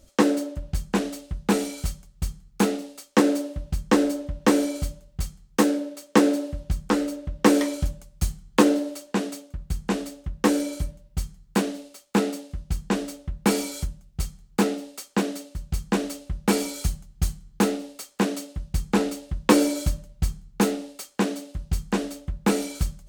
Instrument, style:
drum kit, funk